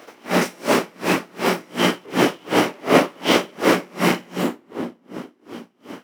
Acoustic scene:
subway station